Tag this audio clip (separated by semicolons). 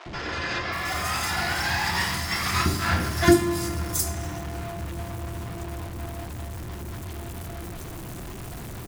effect; industrial; horror; sound; fx; soundboard; piano; acoustic; sound-effect